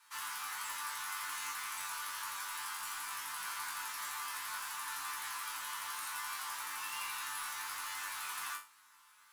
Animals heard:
Tufted Titmouse